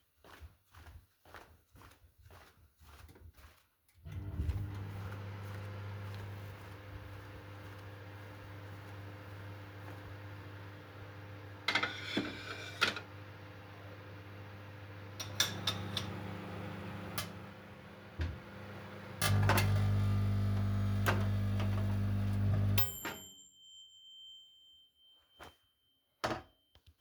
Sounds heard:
coffee machine, cutlery dishes, footsteps, microwave